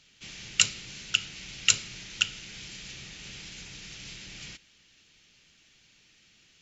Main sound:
valve